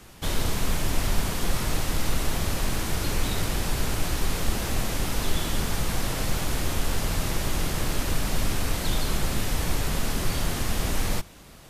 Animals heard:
Blue-headed Vireo